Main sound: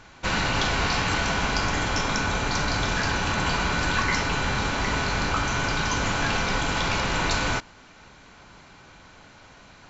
pump